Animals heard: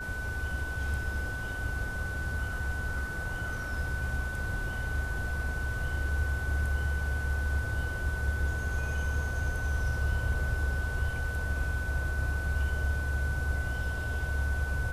American Crow, Downy Woodpecker